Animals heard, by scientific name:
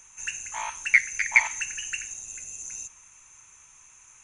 Leptodactylus podicipinus, Pithecopus azureus, Scinax fuscovarius